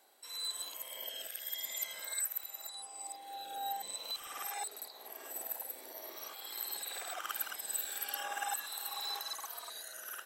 wierd sound
a compilation of effects from this site merged together with effects added. noisy, nasty and quite cool
feedback, screech, noise, weird, loud, clash, smash, mess, alien